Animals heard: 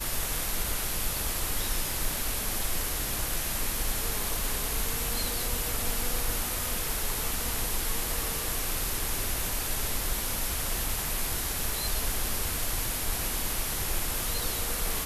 Hawaii Amakihi